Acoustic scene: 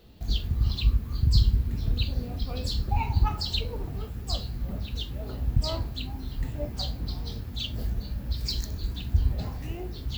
park